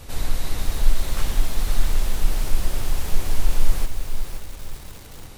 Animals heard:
Song Sparrow